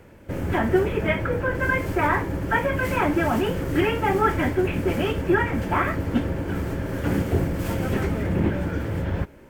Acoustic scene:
bus